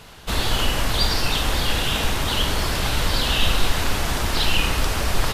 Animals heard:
Red-eyed Vireo